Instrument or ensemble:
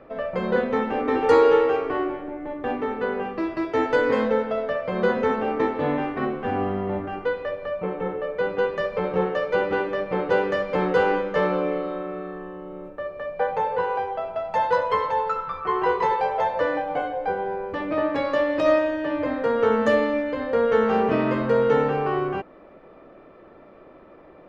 solo piano